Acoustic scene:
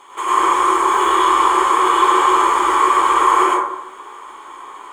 car